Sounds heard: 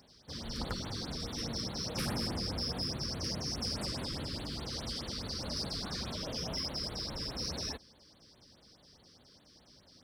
wind